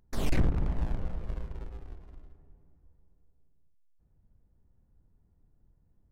large explosion 2
Made with Audacity with a 8 bit explosion sound as base.